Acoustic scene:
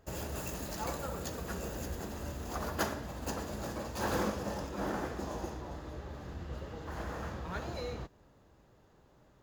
residential area